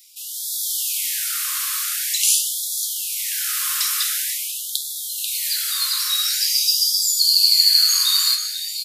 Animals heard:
Winter Wren